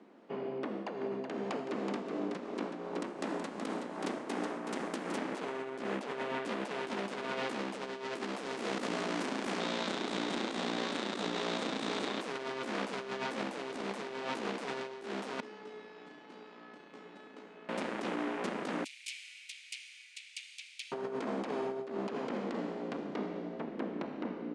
rhythmic synth hits with a tone shift and swell.